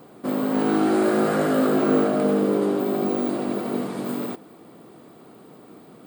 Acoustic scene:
bus